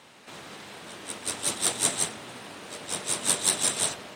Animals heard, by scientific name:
Chorthippus dorsatus